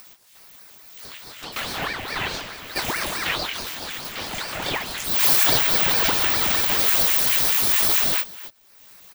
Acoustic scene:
restroom